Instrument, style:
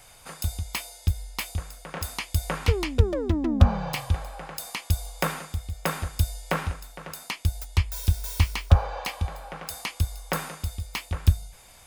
drum kit, afrobeat